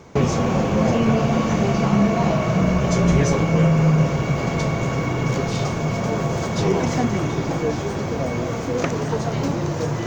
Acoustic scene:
subway